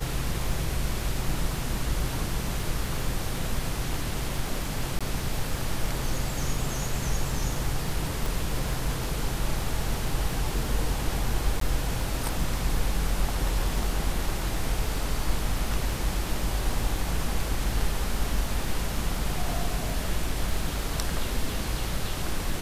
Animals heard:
Black-and-white Warbler, Black-throated Green Warbler, Ovenbird